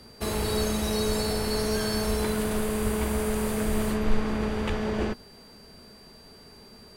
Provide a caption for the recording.
A train stopping at a calm station, passing by the mic.
{"fr":"Arret d'un train","desc":"Un train arrive dans une gare calme.","tags":"train arret gare stop"}
by, bypass, passing, station, stopping, train